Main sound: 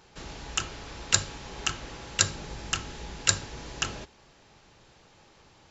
valve